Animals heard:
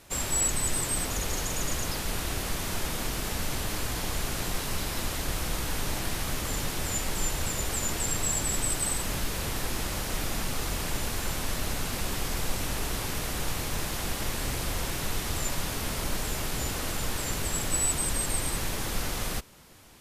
Golden-crowned Kinglet